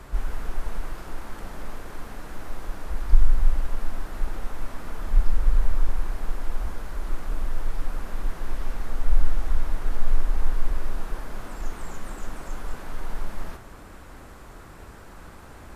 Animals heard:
Blackburnian Warbler